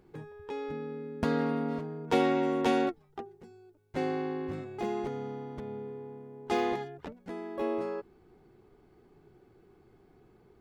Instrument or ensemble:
acoustic guitar